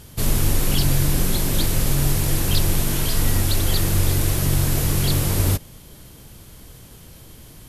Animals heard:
House Finch